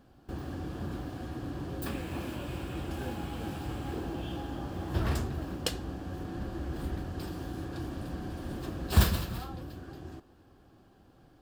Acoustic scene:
subway